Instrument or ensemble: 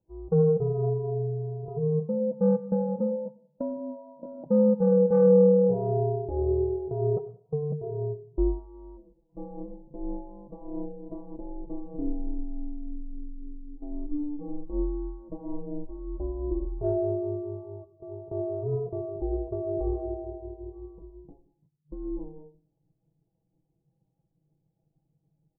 acoustic guitar